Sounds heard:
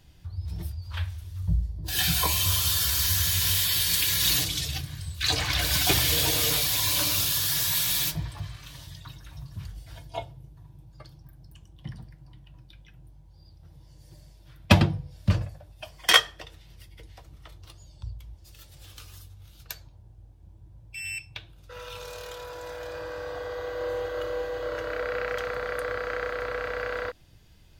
coffee machine, running water